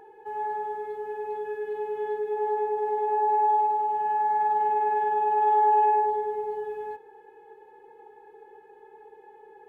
All-clear signal during a civil alert siren test in Cologne, Germany. Zoom H4n